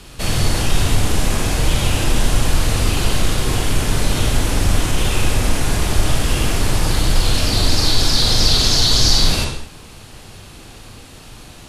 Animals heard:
Black-throated Green Warbler, Ovenbird, Red-eyed Vireo